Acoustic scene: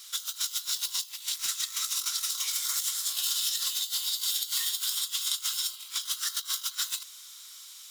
restroom